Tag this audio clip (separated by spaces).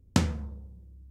drum figure kit tom